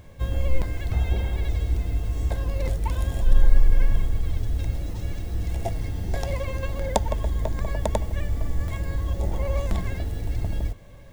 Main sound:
mosquito